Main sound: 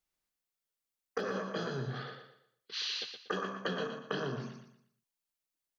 throat clearing